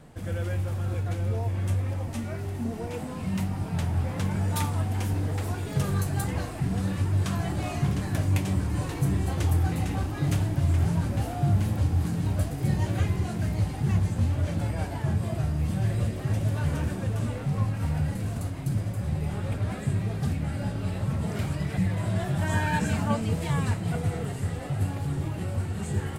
Caminando en Tianguis 2
Walking through the Tianguis (Market) in méxico city. Salesman.
atmosphere, market